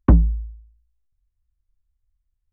This is a sweet sounding kick hybrid single shot between an acoustic drum and an electronic synth kick. Very quick attack and nice frequencies.
acoustic, hybrid, kick, nice, synthesized